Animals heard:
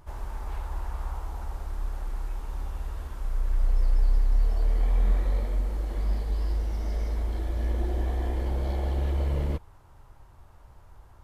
Northern Parula, Red-winged Blackbird, Yellow-rumped Warbler